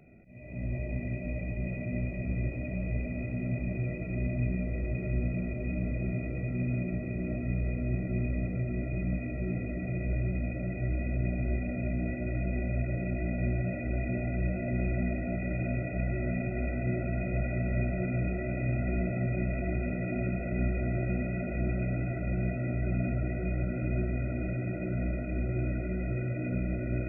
Spooky Ambiance #2
creepy, ambience, spooky, eerie